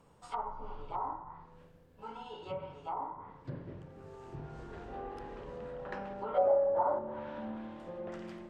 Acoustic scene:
elevator